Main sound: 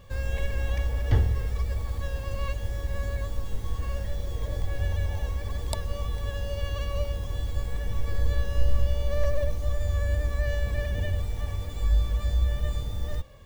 mosquito